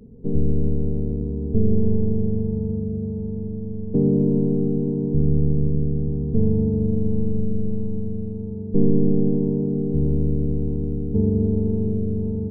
Ambience for a musical soundscape for a production of Antigone
deep, musical, electric-piano, ambient, bass, soundscape, dark